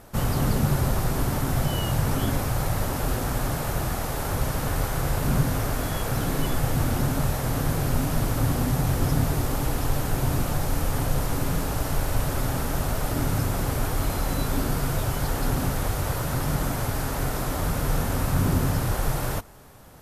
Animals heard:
Hermit Thrush, White-crowned Sparrow